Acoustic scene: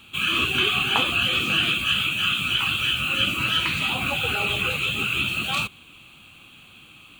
park